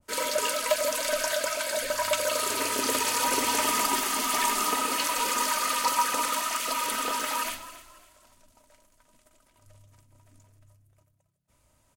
20190102 Spraying Water into the Toilet 05
Spraying Water into the Toilet
toilet, water